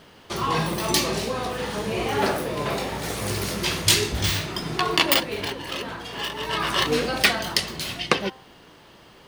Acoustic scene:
restaurant